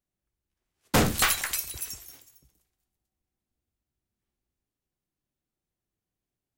neon tube smash explode shatter glass debris
debris, neon, smash, tube